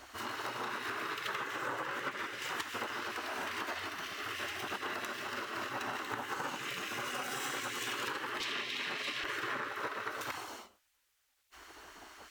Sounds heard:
wood